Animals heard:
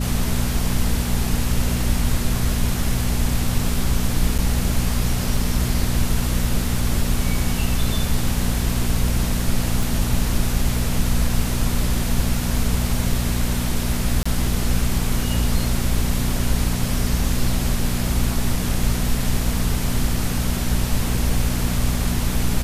Hermit Thrush, Magnolia Warbler